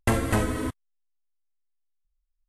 hit impact gamesound sfx game fx
fx, game, gamesound, hit, impact, sfx